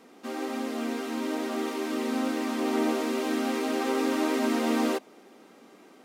C minor dominant 7th chords sustained. Made in Reason 3. Set to 160bpm.